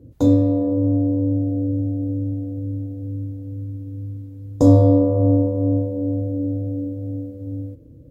test my recorder by cellphone and pot cover